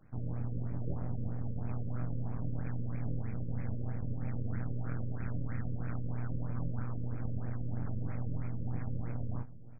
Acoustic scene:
restroom